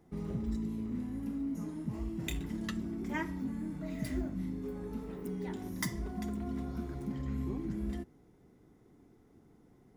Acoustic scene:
crowded indoor